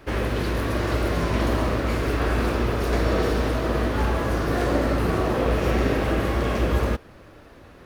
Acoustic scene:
subway station